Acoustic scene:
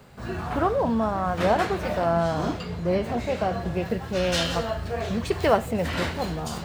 restaurant